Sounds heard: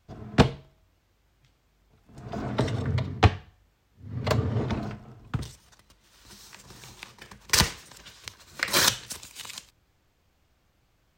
wardrobe drawer open close